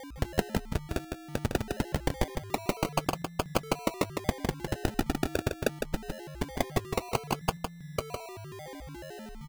My homemade version of the iPhone texting sound. I couldn't find a clean one so I just made one! Plus, it's technically clear from Apple this way ;)
I used Reason's NNXT sampler and plugged in a soft snare sidestick sample, tweaked the resonant bandpass frequency to give it that clacky tone, added a transient shaper to tame the click and bring out the body a bit, then slapped on a limiter.